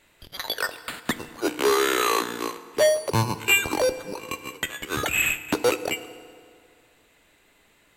DIGITAL PUKE. one of a series of samples of a circuit bent Speak N Spell.
bent, circuit, circuitbent, glitch, lo-fi, lofi, speak, spell